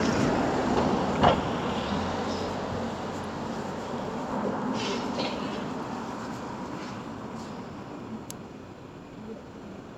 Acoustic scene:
street